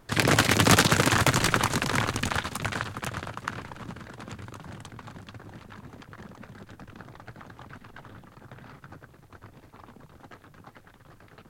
6 horses arriving from far away. Gallop on desert stones. Hooves crossing microphone on the floor. Palmyre, Syria, 2007.
Recorded with stereo XY Audiotechnica AT822 microphone
Recorded on Tascam DAP1